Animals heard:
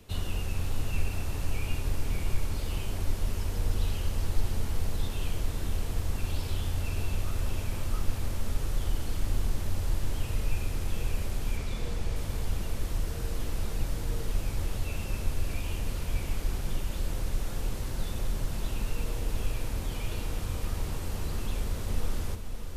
American Crow, American Robin, Nashville Warbler, Red-eyed Vireo